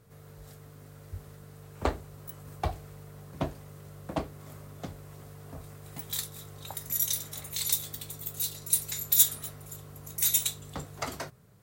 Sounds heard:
door open close, footsteps, keychain